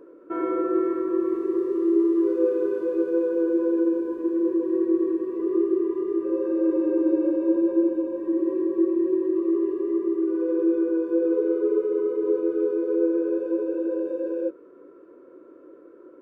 Ethereal Toll
A track created for a creepy dungeon.
[Please note that I have no previous musical experience and have created these for a project for university]
music, soundtrack, videogame